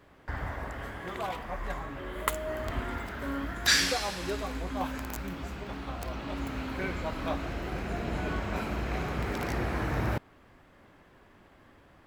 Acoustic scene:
residential area